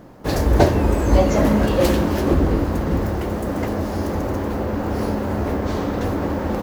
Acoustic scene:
subway